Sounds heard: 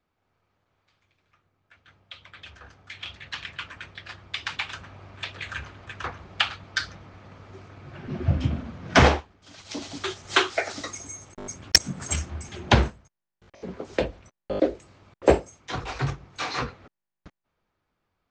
door open close, keyboard typing, keychain, wardrobe drawer open close